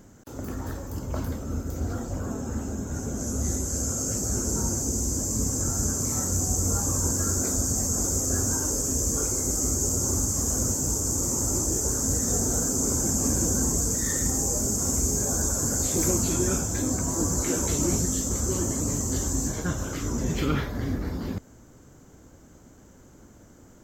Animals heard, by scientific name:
Tibicina haematodes